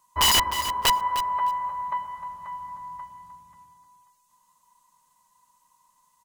One high pitched tone, part of Piano moods pack.
delay, piano